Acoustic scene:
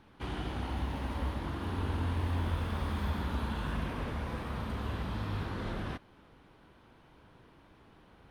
street